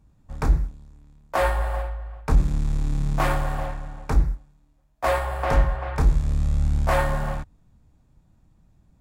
Drumloop Trap and Saw Bass Masterizer BPM 130.1
Drumloop, Rap, Trap